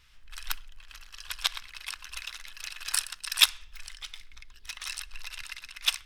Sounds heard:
rattle